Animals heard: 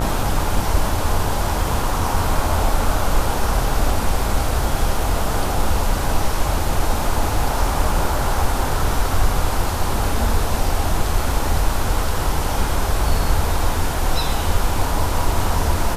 Yellow-bellied Sapsucker